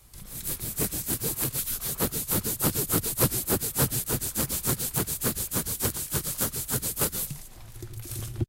Scratching pants
Someone scratching his pants.